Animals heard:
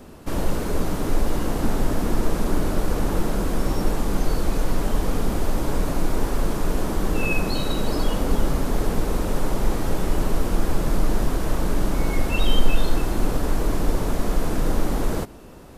Hermit Thrush